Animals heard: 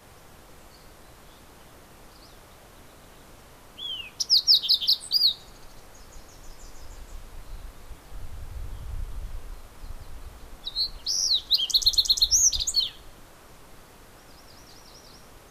Fox Sparrow, MacGillivray's Warbler, Wilson's Warbler